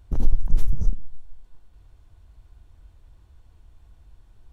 Mic noise
An NT5 being fumbled with.
noise, fumble